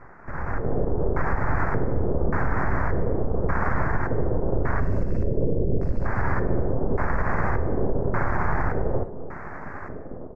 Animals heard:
Pine Warbler